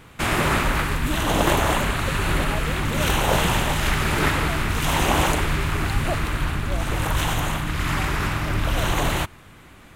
abudhabi beach
I am sitting a the citybeach of Abu Dhabi. waves and people...
shore, field-recording, water, ocean, waves, coast, beach, binaural, wave, sea, seaside